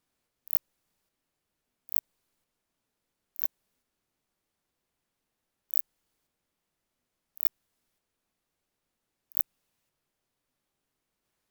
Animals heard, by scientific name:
Phaneroptera nana